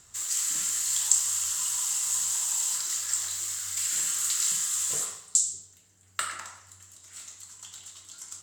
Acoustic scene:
restroom